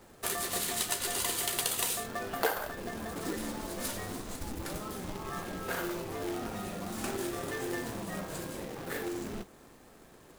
Bruit-2-Casino
À l'intérieur du Casino de Granville
Inside the Granvile's casino
casino, machine-a-sous, slot-machine